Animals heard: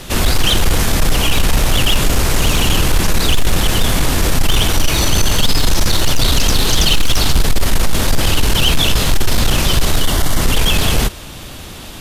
Black-throated Green Warbler, Ovenbird, Red-eyed Vireo